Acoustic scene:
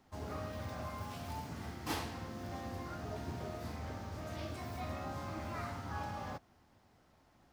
cafe